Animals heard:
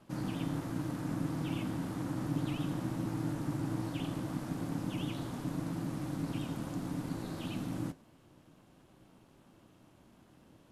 Red-eyed Vireo